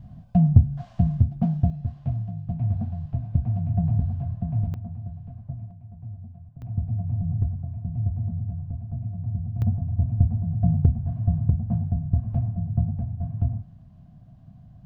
Jazz Voktebof Dirty
these are some new drumloops i have to get rid of.